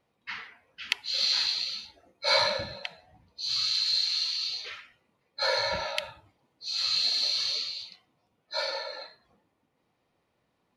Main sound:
sigh